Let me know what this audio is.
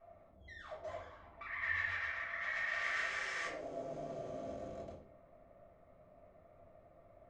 Recording of the hinge of a door in the hallway that can do with some oil.